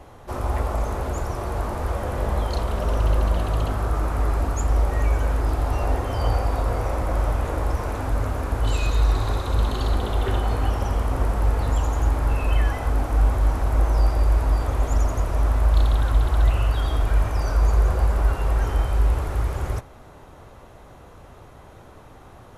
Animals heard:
Belted Kingfisher, Black-capped Chickadee, Red-winged Blackbird, Wood Thrush